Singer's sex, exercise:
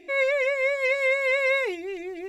male, long tones